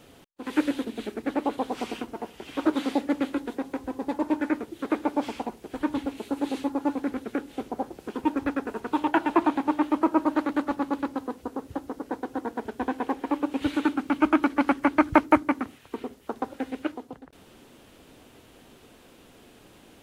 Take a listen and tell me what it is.
Recorded by cell. Sound of playing ferret.
animal, Ferret, happy, playing